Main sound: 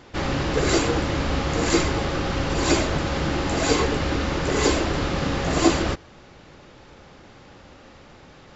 slide rail